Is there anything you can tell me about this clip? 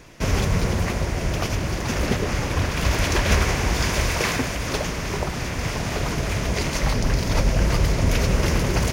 Sea Gurgles
Recording of the sea bashing into rocks at the shore into a little cave system. Used a 4 channel recording set up with two in-ear binaural microphones by Soundman and a Zoom H4n